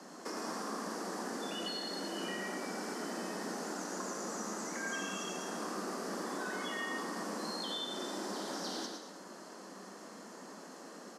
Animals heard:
Black-and-white Warbler, Ovenbird, Wood Thrush